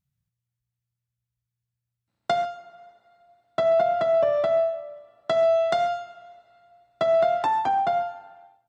A piano motif in FMaj; at 140BPM.